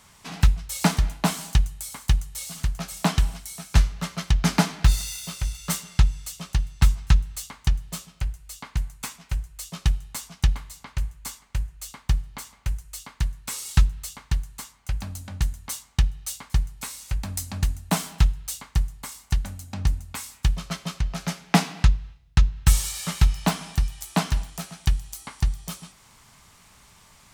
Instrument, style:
drum kit, afrocuban